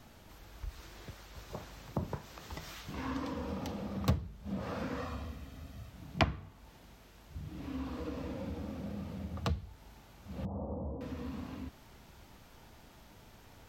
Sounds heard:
wardrobe drawer open close